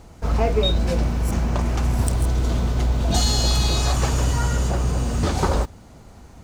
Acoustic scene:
bus